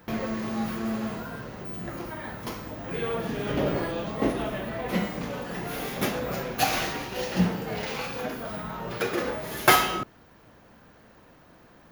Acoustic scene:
cafe